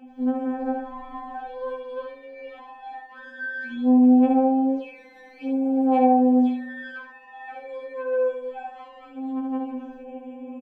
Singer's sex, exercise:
male, scales